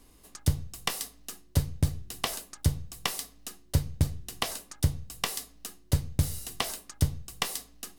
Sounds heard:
drum kit, percussion, musical instrument, music